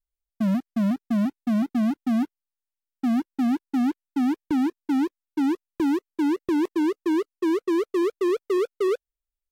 Going up
Bip sounds to show something rising.
Made for a short film: